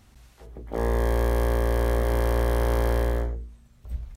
Fog Horn (Bassoon)
Fog Horn noise made with a bassoon
seafaring, fog-horn, boat